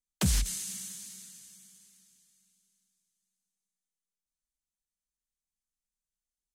A fabulous snare. Made in FL Studio, used Grv snare clap 30 preset sample in FL with heavy reverb, lots of wet, some mastering and EQing, played at the same time as a few other snares.
dubstep, sample, snare